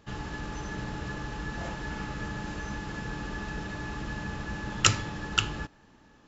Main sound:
valve